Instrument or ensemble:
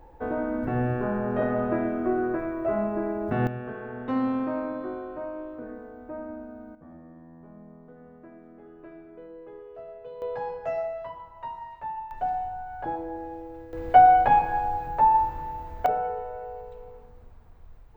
solo piano